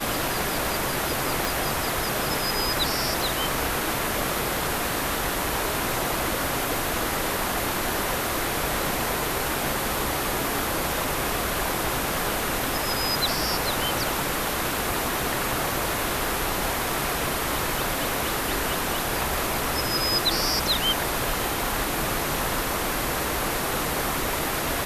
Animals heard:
American Pipit, White-crowned Sparrow